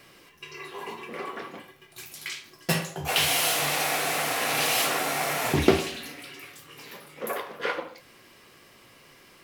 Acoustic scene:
restroom